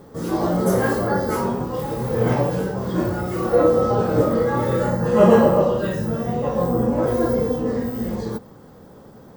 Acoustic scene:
crowded indoor